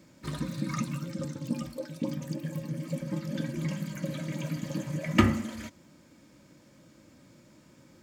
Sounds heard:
toilet flush, liquid, domestic sounds and home sounds